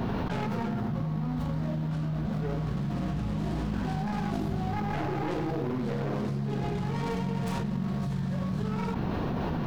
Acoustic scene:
cafe